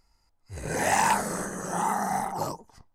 a animal noise I recorded using my mouth